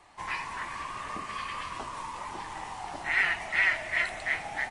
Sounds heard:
bird, fowl, wild animals, animal, livestock and farm animals and working animals